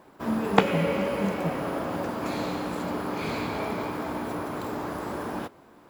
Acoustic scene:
subway station